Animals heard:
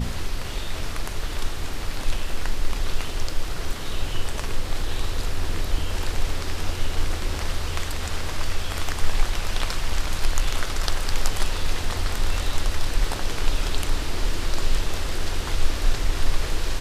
Red-eyed Vireo